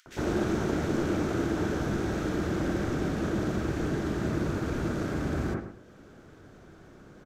Electric Water Kettle Finale
Boiling some water.
beverage, boiler, boiling, steam